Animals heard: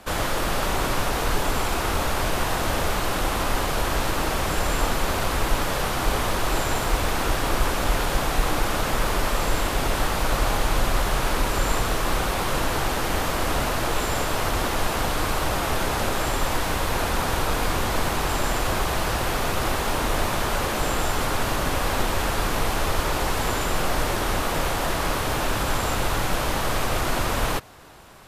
Golden-crowned Kinglet